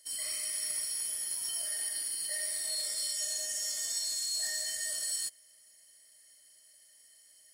Random Techno Beat
I, made, Random, sampling, song